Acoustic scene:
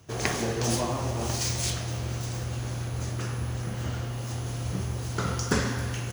elevator